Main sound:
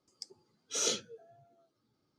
sniff